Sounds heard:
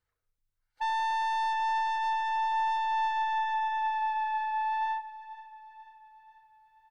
wind instrument and woodwind instrument, musical instrument, music